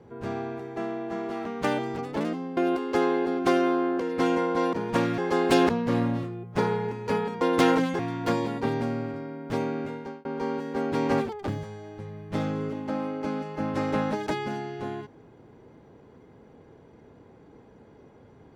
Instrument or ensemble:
acoustic guitar